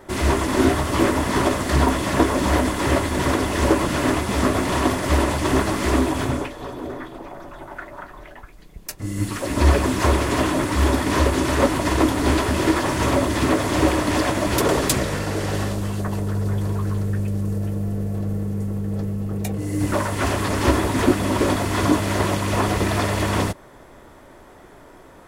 Clip of a washing machine doing its work, recorded with zoom h4n